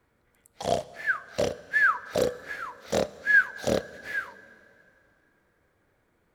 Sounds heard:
breathing, respiratory sounds